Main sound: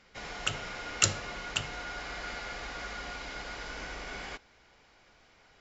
valve